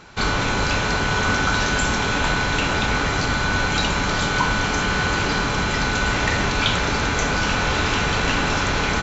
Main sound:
pump